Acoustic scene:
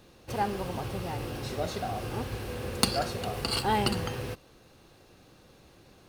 restaurant